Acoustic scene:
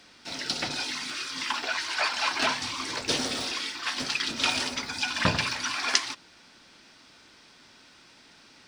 kitchen